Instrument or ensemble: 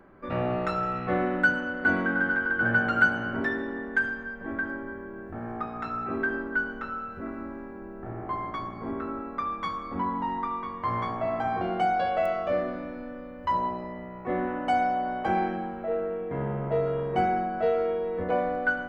solo piano